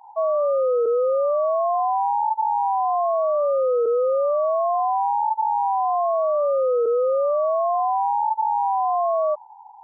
TAKHALLOUFT Farrah 2017 2018 POLICE-SIREN
It's a synthetised police siren. You can use it for a video, or a game for exemple.
I used audacity to make it.
To make it there is the different steps
- DTMF Tones carré fréquence 150 amplitude 0,8 (DTMF Tones square frequency 150 amplitude 0.8)
- Chirp Sinusoide fréquence début 460 fin 1300 amplitude début 0,8 fin 0,1 interpolation linéaire (Chirp Sinusoid frequency beginning 460 end 1300 amplitude beginning 0.8 end 0.1 linear interpolation)
- Dupliquer (duplicate)
- Inverser sens (Reverse direction)
- Normaliser( Normalize)
- Mixage et rendu (Mixing and rendering)
- Fondu d’ouverture ( Fade out openning)
- Fondu fermeture ( Fade out closing)
- Répéter le son x3 (repeat the sound x3)
911, alarm, ambulance, apocalypse, car, catastrophy, cop, emergency, fi, fire, firetruck, helicopter, high, nypd, pitch, police, police-scanner, rescue, scanner, sci, siren, sirens, traffic, zombie